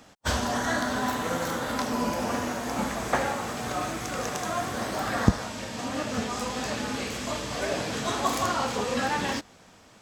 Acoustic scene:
cafe